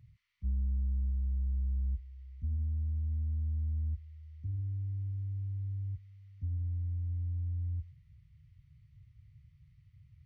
Korg A53 Deep Bass
Deep dub bass with lots of air. Recorded from a MicroKorg. There is a minor blip at the start which could be cleaned up with a fade-in.
bass, deep, dub, electronica, synth